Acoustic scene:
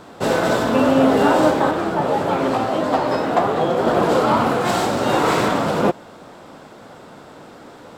crowded indoor